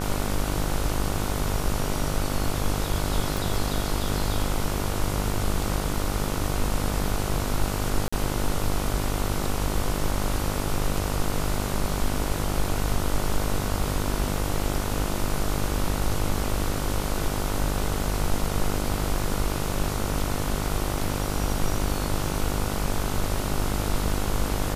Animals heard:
Black-throated Green Warbler, Ovenbird